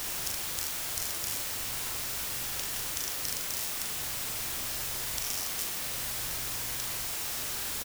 Knife-Spoon2
Using a serrated knife on the edge of a small spoon, recorded with Neumann TLM103